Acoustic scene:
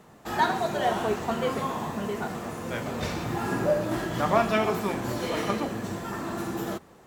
cafe